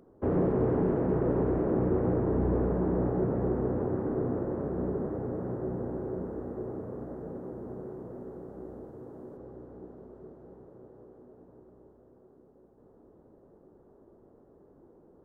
Big Noise Drone
it started with a little breeze.........
dark, drone, big-noise, space